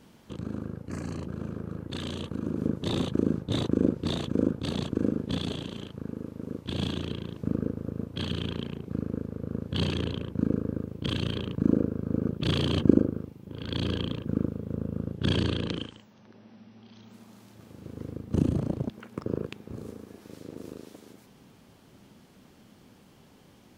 my cat purring
field-recording, purring, cat